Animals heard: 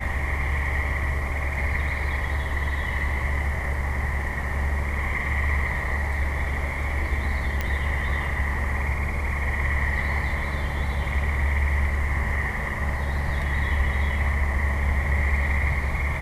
Veery